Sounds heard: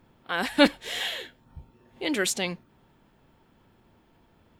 chuckle and chortle, laughter, human voice